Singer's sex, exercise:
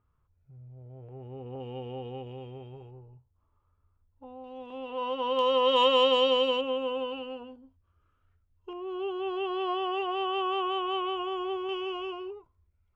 male, long tones